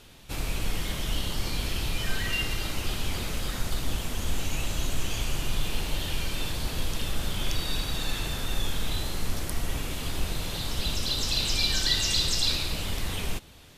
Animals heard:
Black-and-white Warbler, Blue Jay, Eastern Wood pewee, Ovenbird, Red-eyed Vireo, Wood Thrush